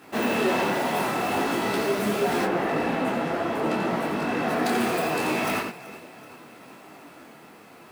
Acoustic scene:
subway station